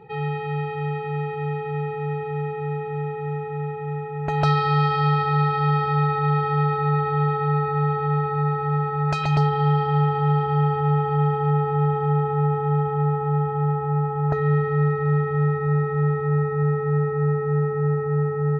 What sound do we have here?
Himalayan Singing Bowl #30
Sound sample of antique singing bowl from Nepal in my collection, played and recorded by myself. Processing done in Audacity; mic is Zoom H4N.
Lots of short taps in this sample and no droning.
ring, meditation, singing-bowl, ding, strike, tibetan-bowl, harmonic, clang, drone, gong, tibetan, percussion, metal, chime, hit, ting, metallic, brass, bronze, bowl, bell